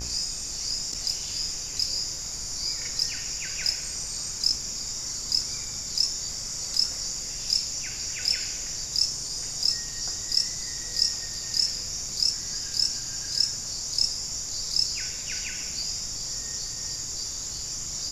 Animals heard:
Black-faced Antthrush, Buff-breasted Wren, Hauxwell's Thrush, Little Tinamou, unidentified bird